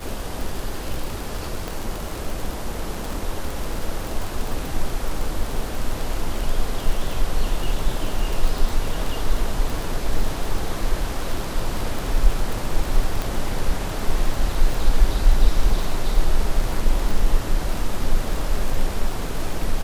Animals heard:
Ovenbird, Purple Finch